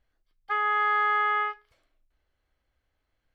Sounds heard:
wind instrument and woodwind instrument, musical instrument, music